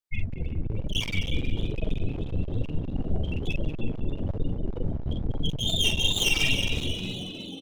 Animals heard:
Red-eyed Vireo, Veery